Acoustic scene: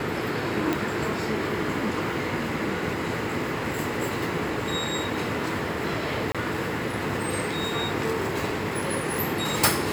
subway station